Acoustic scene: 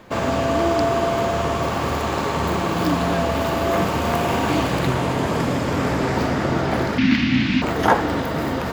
street